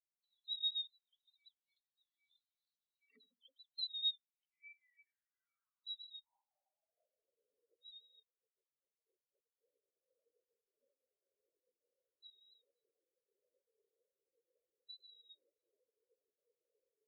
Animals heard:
Little Weaver, Red-backed Scrub-Robin